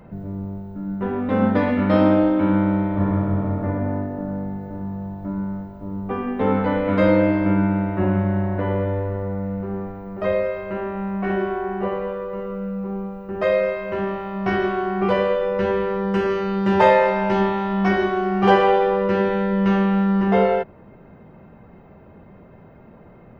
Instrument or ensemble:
solo piano